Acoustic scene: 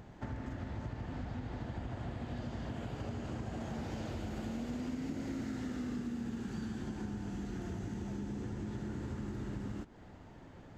residential area